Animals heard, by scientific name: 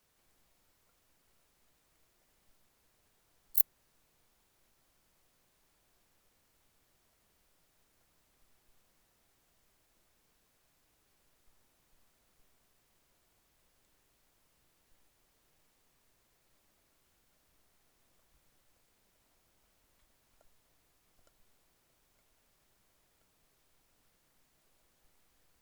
Pholidoptera griseoaptera